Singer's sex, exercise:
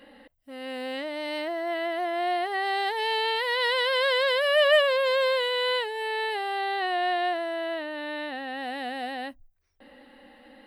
female, scales